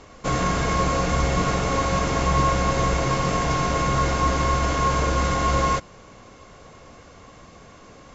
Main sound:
fan